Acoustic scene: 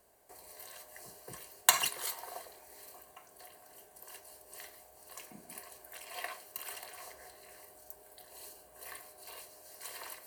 kitchen